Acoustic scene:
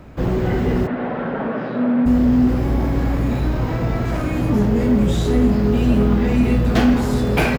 cafe